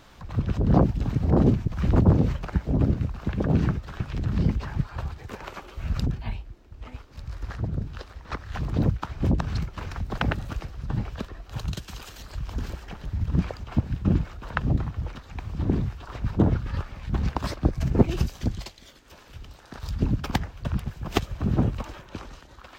This is a recording of me walking in the mountains in the south of France, you can hear me briefly talking to my dog, but mostly the sound of the shoes on the dust and rocks.
Recorded with an iPhone 10.
crackling, field-recording, mountain, mountains, rocks, sand, walking